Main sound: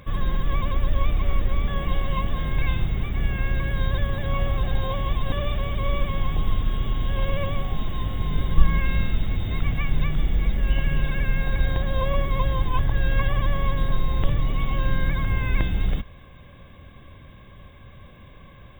mosquito